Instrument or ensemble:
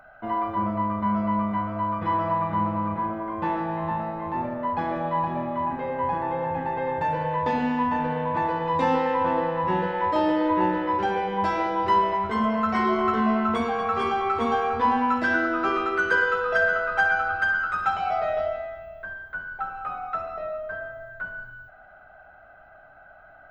solo piano